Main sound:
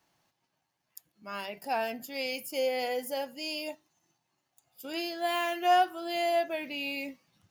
sigh